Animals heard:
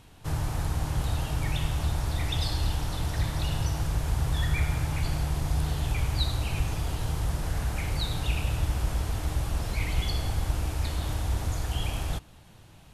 Gray Catbird